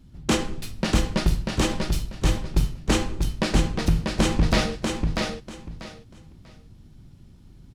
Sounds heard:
snare drum, drum kit, drum, percussion, musical instrument, music